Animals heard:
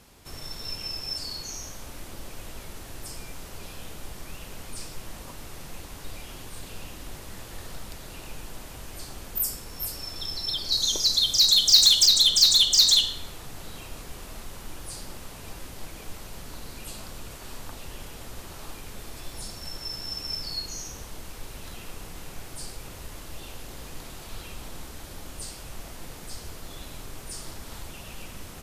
Black-throated Green Warbler, Eastern Chipmunk, Ovenbird, Red-eyed Vireo, Scarlet Tanager